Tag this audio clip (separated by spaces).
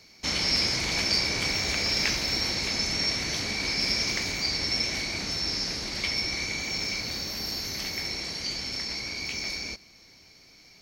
aftertherain Bijagua Costa crikets night Rica Tenorio